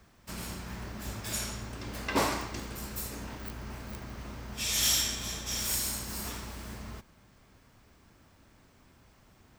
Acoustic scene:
restaurant